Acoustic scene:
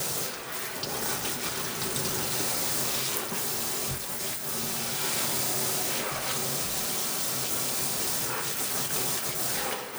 kitchen